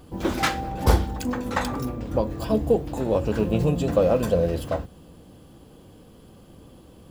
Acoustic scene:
restaurant